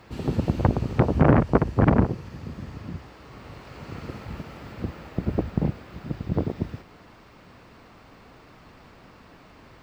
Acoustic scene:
street